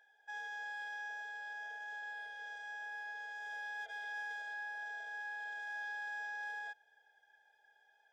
The erhu is an chinese string instrument with two strings,which is played
a lot in China. The samples are recordings from a free VST-instrument.
Bowed, Chinese, Erhu, Violin